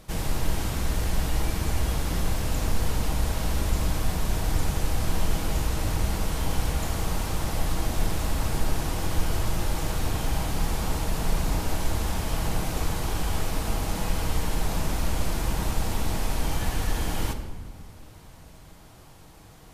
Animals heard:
Blue Jay